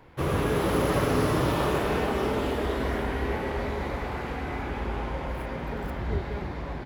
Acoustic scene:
street